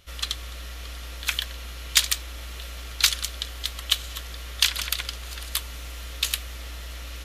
keyboard clicks
this is a key-board sound for: lego brick films, clay-mation, and other stuff